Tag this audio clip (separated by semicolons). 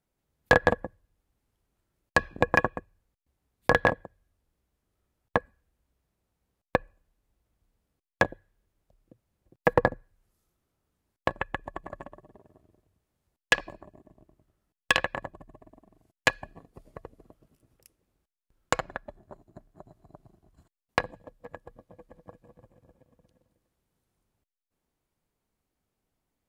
caida; close-up; drop; impact; madera; wood